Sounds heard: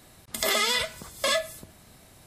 fart